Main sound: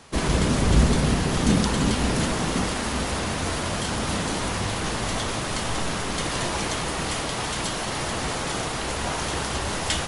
thunder